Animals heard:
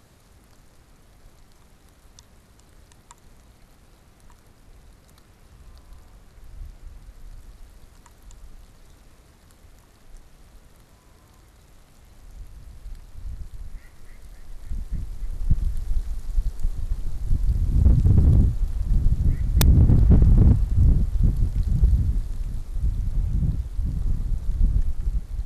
Canada Goose, Mallard